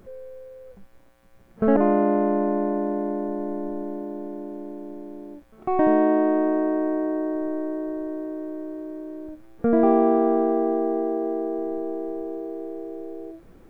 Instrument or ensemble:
electric guitar